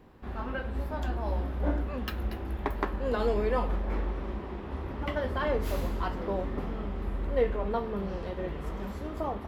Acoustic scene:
restaurant